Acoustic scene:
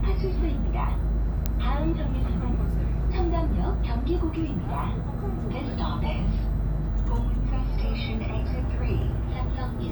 bus